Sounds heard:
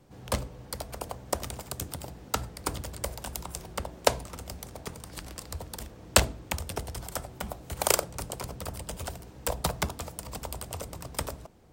keyboard typing